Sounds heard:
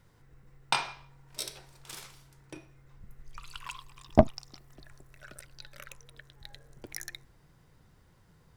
fill (with liquid), glass, liquid